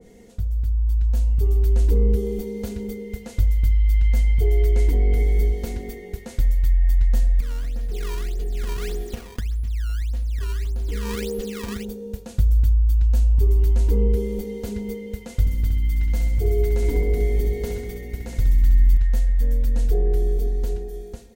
Sample I made in Ableton. It was going to be a song, but I erased the files so it sits as is.
I don't need any props, but if you use it, I'd love to see what you used it for! :3
-DJ Pembroke
Peaceful, Rhythm, Looped, Trip-Hop, Ambient, Beat, Chill, spatial, Drum, Hip-hop, Relaxing, Loop, Ableton, Smooth